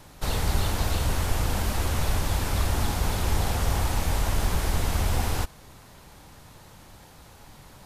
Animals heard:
Ovenbird